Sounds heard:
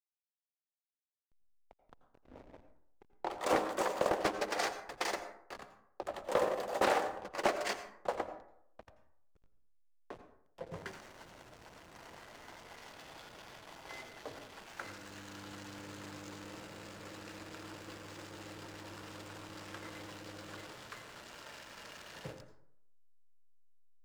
cutlery dishes, footsteps, microwave, running water, wardrobe drawer open close